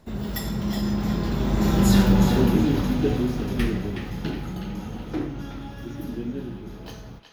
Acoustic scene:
restaurant